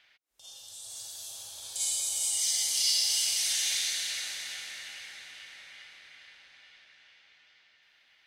water poured into metal bowl effected
pouring water into a metal bowl with some effects added afterwards
sound-effect, field-recording, water, metalic